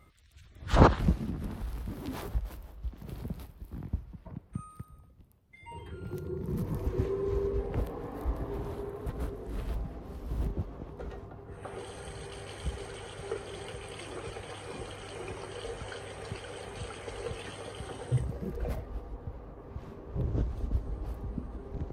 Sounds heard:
footsteps, microwave, running water